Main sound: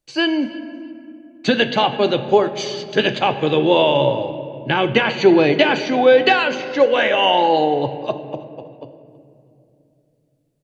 speech